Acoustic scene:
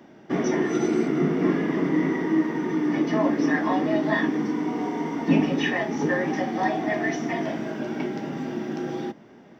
subway